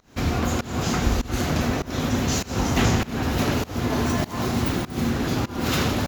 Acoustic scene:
subway station